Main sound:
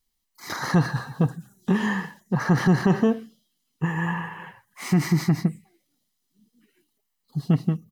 laughter